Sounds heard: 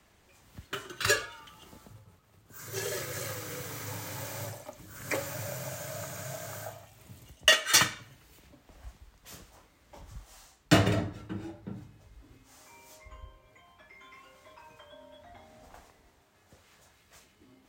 cutlery dishes, footsteps, phone ringing, running water